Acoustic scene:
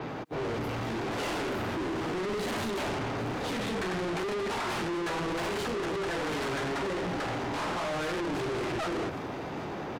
restaurant